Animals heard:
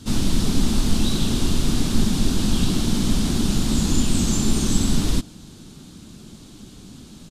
Blackburnian Warbler, Red-eyed Vireo